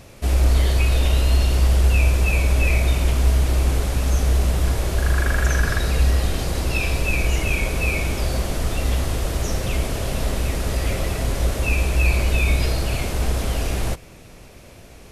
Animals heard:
Eastern Kingbird, Eastern Wood-Pewee, Tufted Titmouse, unidentified bird